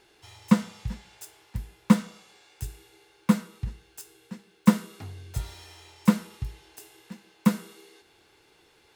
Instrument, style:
drum kit, rock